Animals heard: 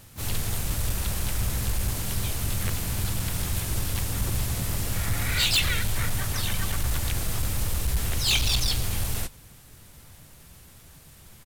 Erckel's Francolin, Eurasian Skylark